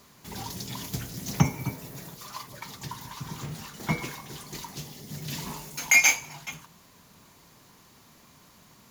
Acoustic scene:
kitchen